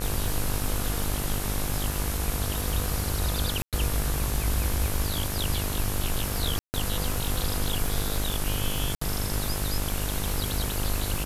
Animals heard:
Eurasian Skylark